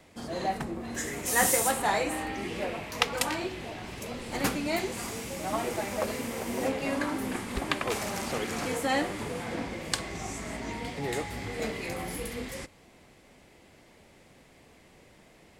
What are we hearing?
The recording begins with street sounds, bus passing etc, then going into Starbucks cafe, medium crowd, industrial coffe maker sounds on the background, eventually going out to the street and walking for a bit - traffic sounds.
As I needed to move around inside the cafe, the sound's features and characteristics change over the recording, you might find some specific partsof it more usable than others.